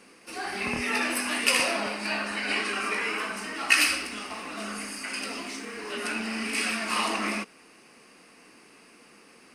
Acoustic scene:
crowded indoor